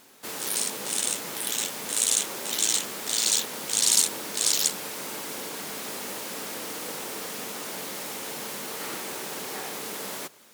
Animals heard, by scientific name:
Chorthippus mollis